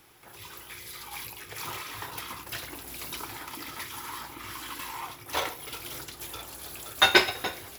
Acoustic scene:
kitchen